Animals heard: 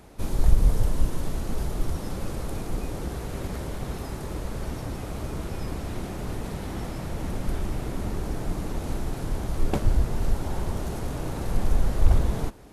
Red-winged Blackbird